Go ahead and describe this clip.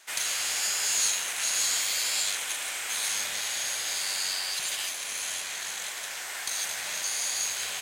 Sound of angle grinder . I Recorded with H6 ZOOM
Angle, Factory, grinder, iron, Machine, Milling, Strange